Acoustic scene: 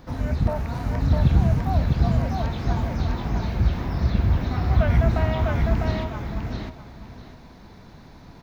park